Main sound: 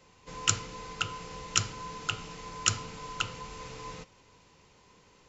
valve